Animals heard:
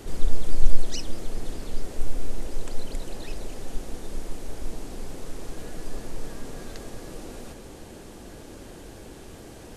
Hawaii Amakihi